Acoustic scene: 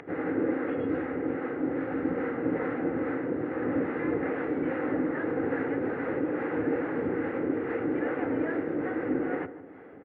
subway